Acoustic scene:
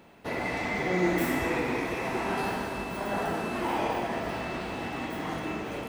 subway station